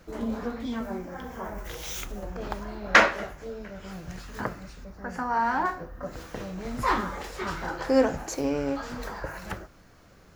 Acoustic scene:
crowded indoor